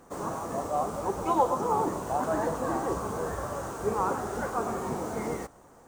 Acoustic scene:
park